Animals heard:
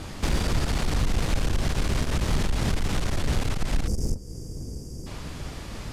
Black-throated Green Warbler